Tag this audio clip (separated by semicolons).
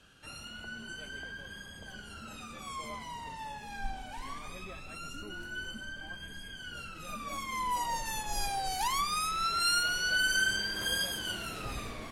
ambient; city; field-recording